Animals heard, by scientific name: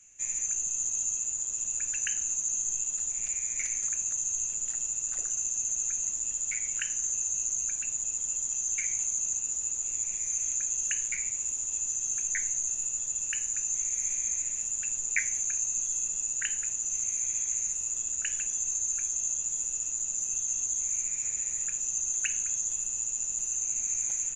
Leptodactylus podicipinus, Pithecopus azureus